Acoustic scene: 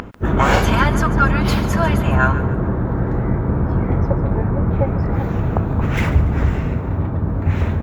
car